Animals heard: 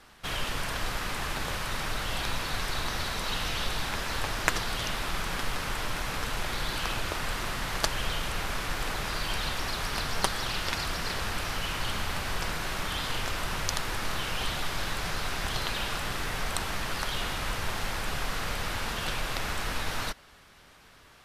Ovenbird, Red-eyed Vireo